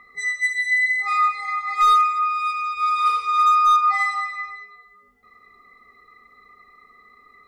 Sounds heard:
squeak